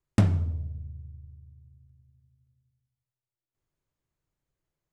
Toms and kicks recorded in stereo from a variety of kits.
acoustic, drums, stereo